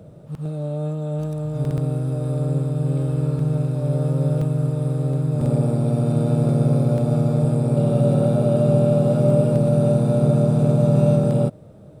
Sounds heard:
singing, human voice